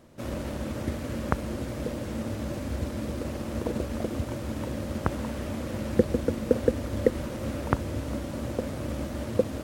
Quiet bubbling and groaning on an empty stomach.
body, bubble, digestion, groan, gurgle, guts, human, intestines, liquid, stomach